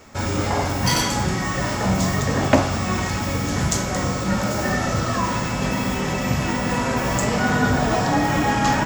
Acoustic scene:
cafe